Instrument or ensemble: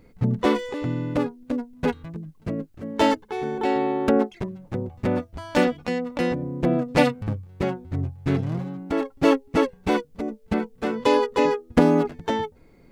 acoustic guitar